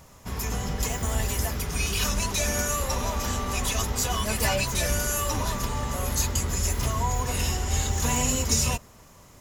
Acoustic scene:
car